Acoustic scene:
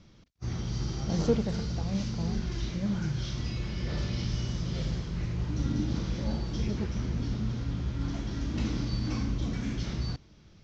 crowded indoor